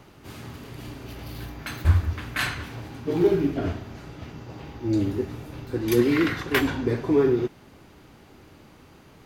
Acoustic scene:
restaurant